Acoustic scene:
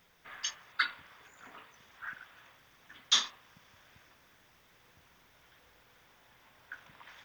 elevator